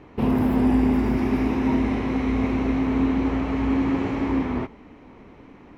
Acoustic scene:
street